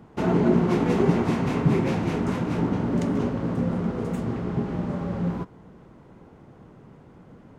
Riding the Green Line T from St. Mary's Street to Kenmore.Recorded using 2 omni's spaced 1 foot apart.
boston, field-recording, mbta, stereo, subway, t, train